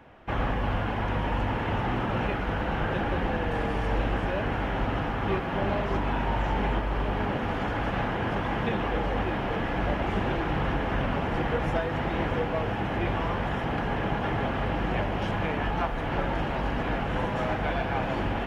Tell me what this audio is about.
london ks x voices anncmt siren
General ambience and sounds on Kings Cross station London with announcement.
ambience, announcement, station-announcement, speech, train, platform, railway, station, field-recording